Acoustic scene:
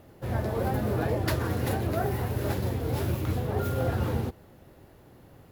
crowded indoor